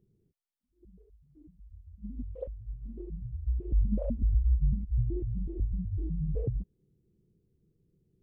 Space Bubbles 2
Heavily processed VST synth sounds using various filters, delays, flangers, chorus and reverb.
Alien, Bubbles, Outer-Space, SciFi, Space, Spaceship, VST, Whip